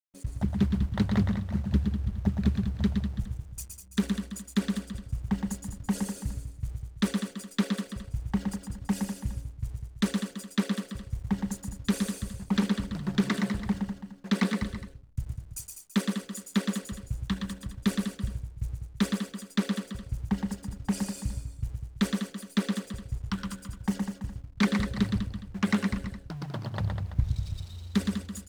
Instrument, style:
drum kit, funk